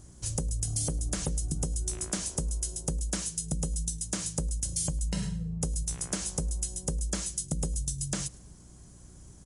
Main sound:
rooster crow